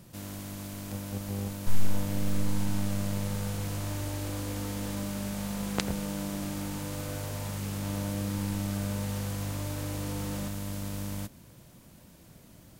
Jeff 02 100 Normalized
This is the second iteration which started with jeffcarter's sound recorded to tape at different volumes, and did it again.
Because I am trying to maximize the effects of tape, I took the previous sound I recorded at the highest volume:
This sound was recorded from the computer to cassette with the computer sound output volume at 100% of full volume.
(I discarded the sound at 25% volume as the hiss was building up too much)
This is actually quite a nice one. I believe there is a fair amount of cable noise in there too (the cables to and from the computer and stereo were running close to the laptop powersource).
Also, there is a 'blweeep' sound when the tape started playing. This is actually difficult to get on modern cassette players, because the amp often does not engage until 2 seconds or so after the tape starts playing. So the moment when the cassette starts playing and the tape is tensioned (producing the 'blweep' sound) is missed...
Listen for these at the start of the sample.
cassette, collab-2, saturation, Sony, tape, volume